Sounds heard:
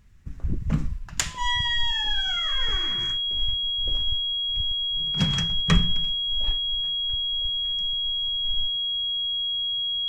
door open close, footsteps, light switch, window open close